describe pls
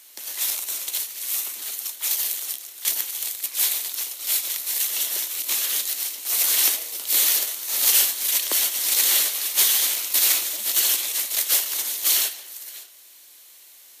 walking-on-leaves, crunchy, day-time
Was walking through a sea of leaves during the Fall at Sugarloaf Mtn., decided to record some of it to keep! Recorded with an iPhone 6.